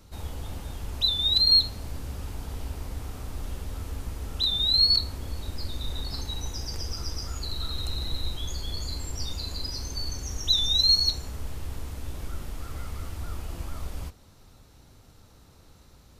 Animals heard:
American Crow, Eastern Wood pewee, Veery, Winter Wren